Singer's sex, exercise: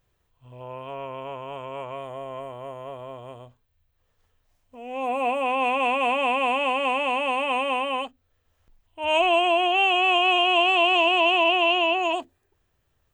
male, long tones